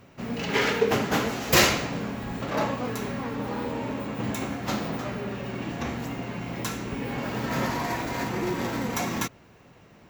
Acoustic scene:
cafe